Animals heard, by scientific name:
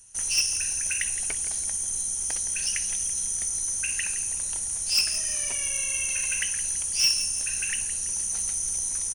Dendropsophus minutus, Leptodactylus podicipinus, Physalaemus albonotatus